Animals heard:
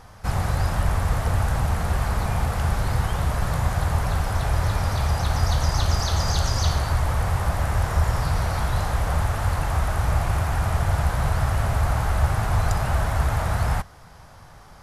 American Goldfinch, Ovenbird